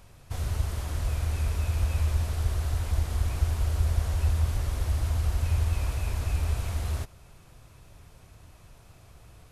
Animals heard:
Tufted Titmouse